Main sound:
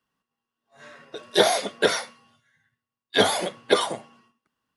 cough